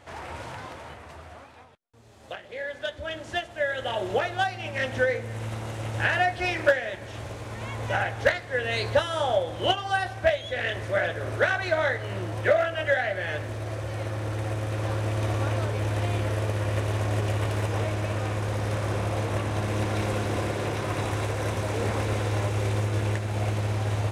County Fair Tractor Pull
Tractor Pull competition recorded at the Columbia County Fair, upstate New York, USA
Large, loud and colorful customized tractors compete by pulling heavy sleds across a field. Longest distance wins.
mini-disc